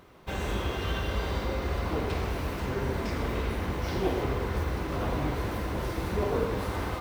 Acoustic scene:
subway station